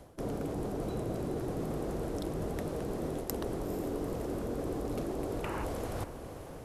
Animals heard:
American Robin